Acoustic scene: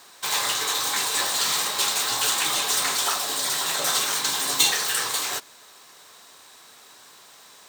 restroom